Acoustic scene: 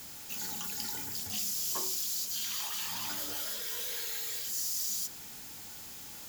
restroom